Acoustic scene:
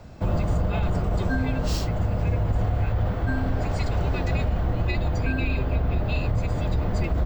car